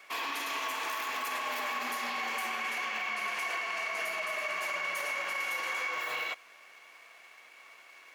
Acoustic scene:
subway station